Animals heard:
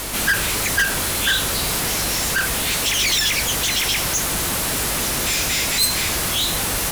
Red-fronted Tinkerbird, Rufous Chatterer